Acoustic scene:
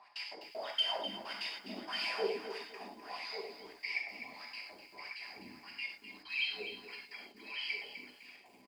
park